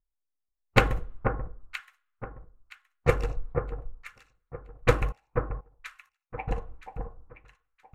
dropping a longboard on a carpet floor
MUS152, carpet, dropping, floor, longboard